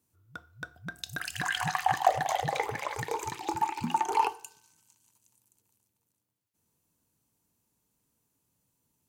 pouring in some wine